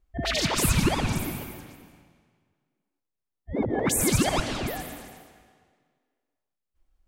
Magical fizzlerz 1
A sound when something is being processed magically.
bubbles, component, fizzles, magic, recipe